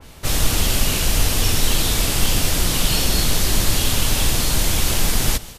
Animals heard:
Black-throated Green Warbler, Red-eyed Vireo